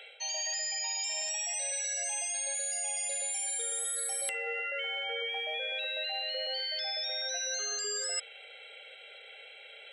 ARP B - var 2
ARPS B - I took a self created Bell sound from Native Instruments FM8 VSTi within Cubase 5, made a little arpeggio-like sound for it, and mangled the sound through the Quad Frohmage effect resulting in 8 different flavours (1 till 8). 8 bar loop with an added 9th bar for the tail at 4/4 120 BPM. Enjoy!
sequence, 120bpm, arpeggio, melodic, bell